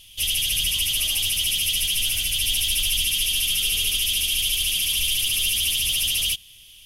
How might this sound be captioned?
FR.CTC.08.CoyuyoS.006
intense cicada (Quesada Gigas) ambience.
noise, cicadas, nature, sound